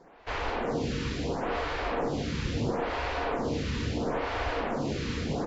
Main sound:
fan